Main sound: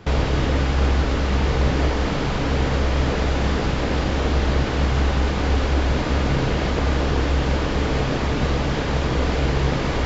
fan